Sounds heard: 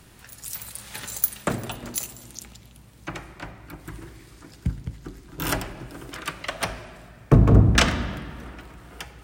door open close, keychain